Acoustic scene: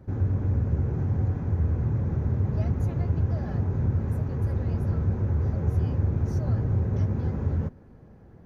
car